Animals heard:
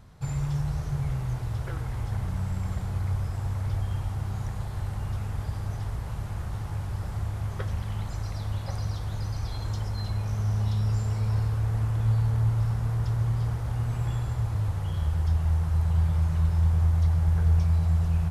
Cedar Waxwing, Common Yellowthroat, Song Sparrow